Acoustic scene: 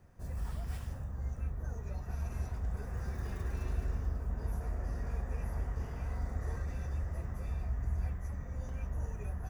car